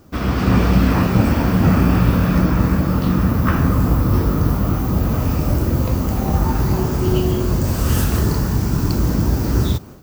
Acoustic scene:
residential area